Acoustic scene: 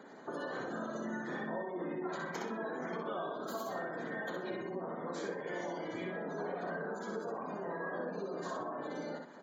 crowded indoor